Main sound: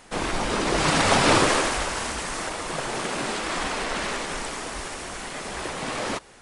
waves